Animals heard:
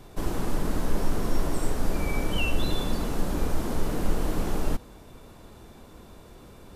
Hermit Thrush, White-throated Sparrow